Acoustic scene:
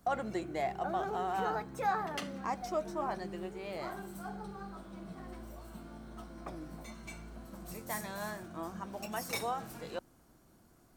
restaurant